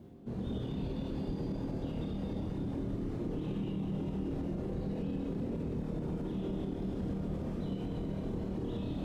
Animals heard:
Black-throated Blue Warbler, Red-eyed Vireo, Winter Wren